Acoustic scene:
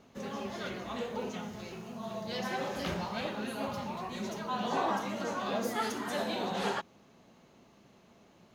crowded indoor